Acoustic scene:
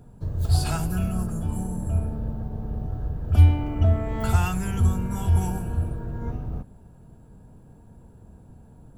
car